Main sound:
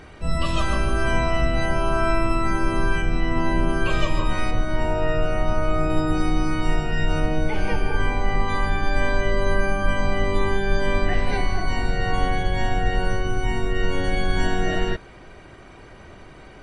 laughter